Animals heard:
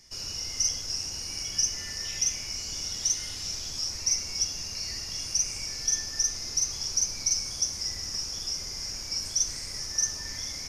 Dusky-capped Greenlet, Dusky-throated Antshrike, Hauxwell's Thrush, Purple-throated Fruitcrow